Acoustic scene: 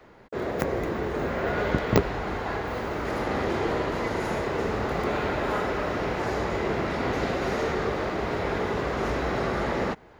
crowded indoor